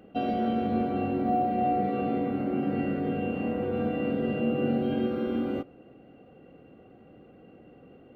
Creepy ambiance. Created by passing a happy original folk song through some acoustic mirrors in Sony Soundforge (back when that was a thing). The results terrified me, so I had to share it.
Edit: Thanks for all the positive comments over the years! It makes me so happy to see this getting used all over the place.
eerie, horror, scary, synth